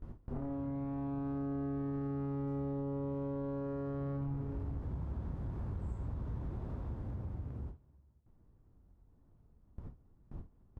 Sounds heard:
alarm, ocean, boat and water vehicle, water, vehicle